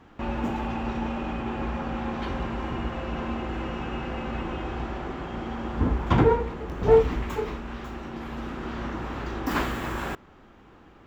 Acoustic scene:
subway